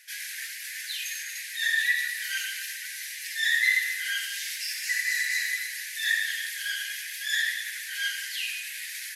Recorded at the Dallas World Aquarium. This is a recording of three different species of toucans calling together. Red-billed, Keel-billed and Chesnut-mandibled Toucans can all be heard. This has been filtered to remove people talking, but the bird calls are still clear.
field-recording, tropical, exotic, zoo, jungle, toucan, birds, aviary, rainforest